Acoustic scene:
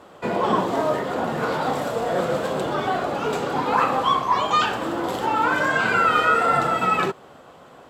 crowded indoor